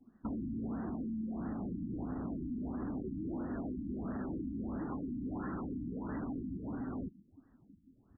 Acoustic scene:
cafe